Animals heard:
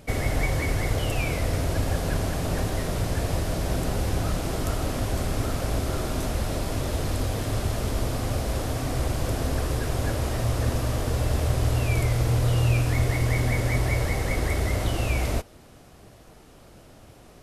American Crow, American Robin, Northern Cardinal